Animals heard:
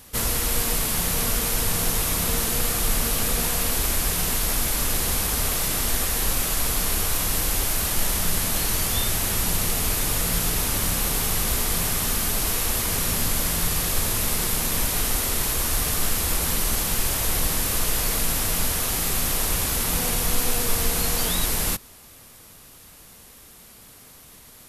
Hawaii Amakihi